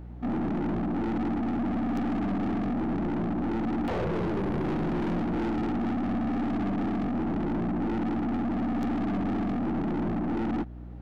Distorted sin wave scream 2 [LOUD]
dark, distorted, distortion, experimental, flstudio, gabber, hard, hardcore, loud, noise, noisy, processed, sfx, sine, vst